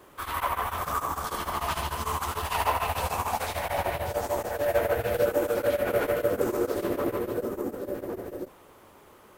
A wide atmophere overwelming in disier